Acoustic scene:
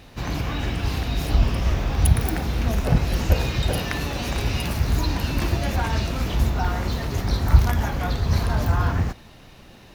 park